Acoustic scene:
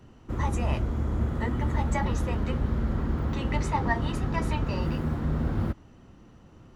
subway